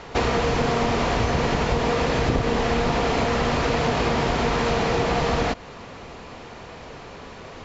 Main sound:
fan